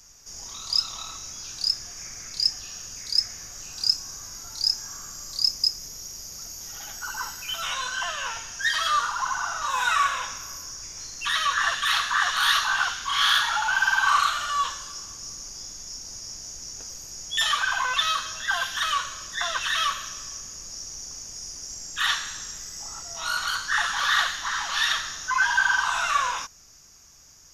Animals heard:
Black-faced Antthrush, Buff-breasted Wren, Mealy Parrot